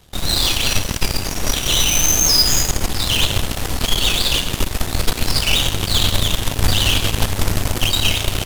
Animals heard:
Black-throated Green Warbler, Eastern Wood pewee, Red-eyed Vireo